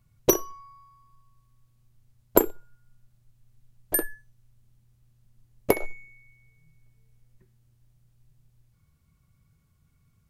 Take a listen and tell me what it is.
Raw take of unedited hits of a toy plastic piano recorded with a clip on condenser and an overhead B1 at various pan pot positions on the mixer.
piano, instrument, toy, multisample